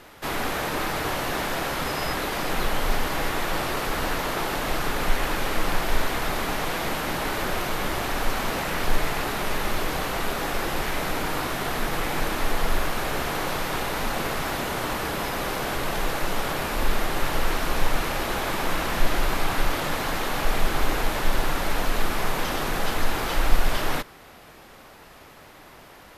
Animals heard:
White-crowned Sparrow